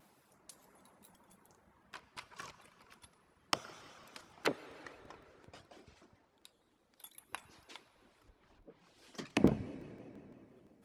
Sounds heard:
slam, door, domestic sounds and home sounds